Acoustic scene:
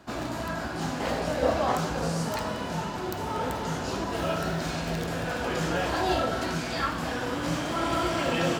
cafe